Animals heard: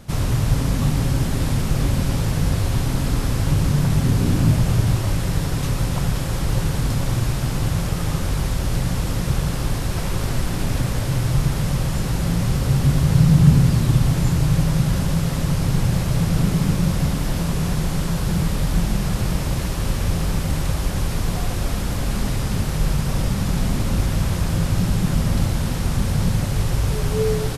White-tipped Dove